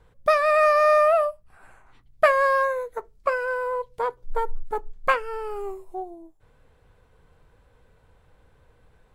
21-Posible Musica
Foley practice music with voice
Foley, music, practice, sensual, voice